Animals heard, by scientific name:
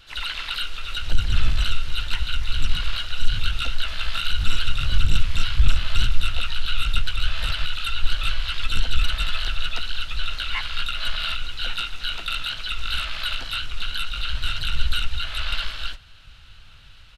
Boana bischoffi, Scinax perereca, Sphaenorhynchus surdus